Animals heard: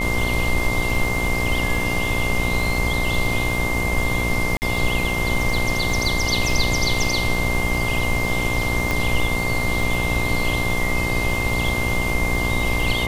Eastern Wood pewee, Ovenbird, Red-eyed Vireo, Wood Thrush